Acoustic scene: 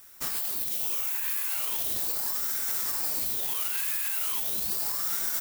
restroom